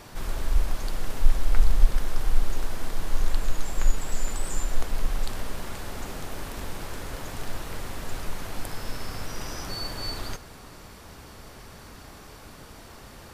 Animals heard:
Black-throated Green Warbler, Blackburnian Warbler